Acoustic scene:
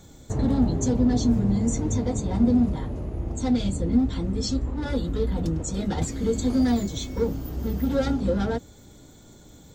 bus